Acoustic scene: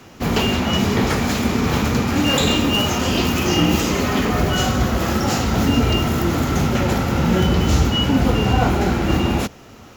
subway station